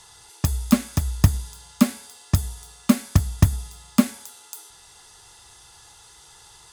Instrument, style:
drum kit, rock